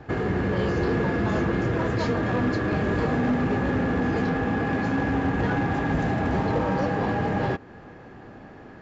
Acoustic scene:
subway